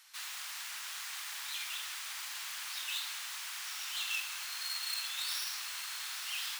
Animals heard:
Black-throated Green Warbler, Red-eyed Vireo